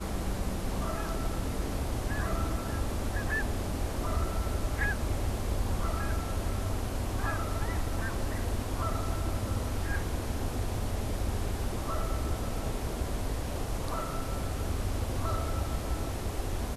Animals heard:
Canada Goose, Snow Goose